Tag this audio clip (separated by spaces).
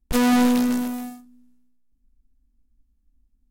analogue bitcrushed circuitbending distorted glitch percussion pianola snare snare-drum toy